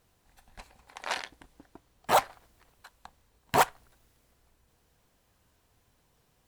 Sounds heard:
fire